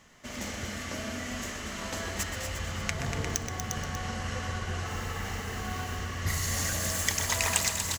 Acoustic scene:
restroom